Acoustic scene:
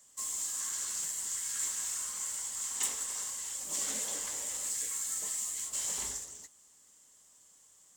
kitchen